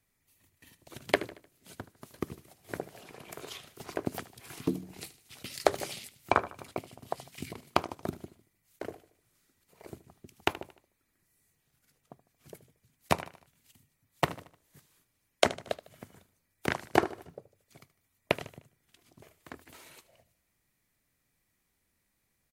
Large rocks
Lifting some breadbox sized rocks and dropping them on softball sized rocks. Also rubbing rocks of various sizes together.